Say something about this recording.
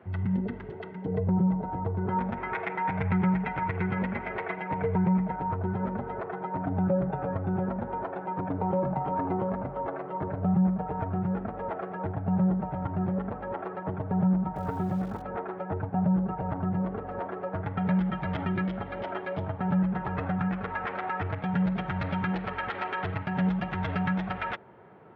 Another morphed piano in ableton with arppeggiator.